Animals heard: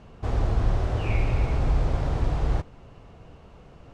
Veery